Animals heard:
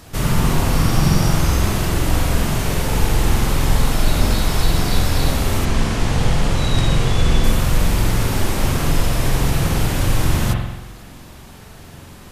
Black-capped Chickadee, Black-throated Green Warbler, Ovenbird